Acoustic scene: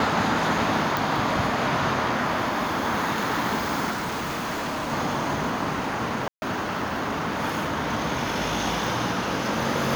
street